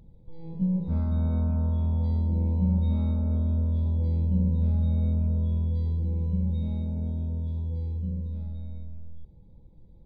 Echo Lab Loops v2
electric, echo, guitar, samples, delay